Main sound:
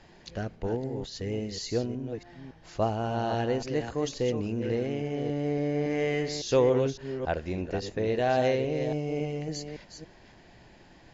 singing